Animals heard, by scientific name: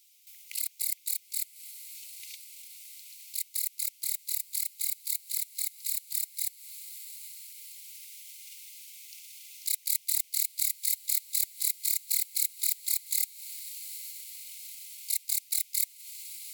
Modestana ebneri